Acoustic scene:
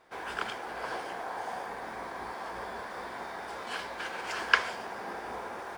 street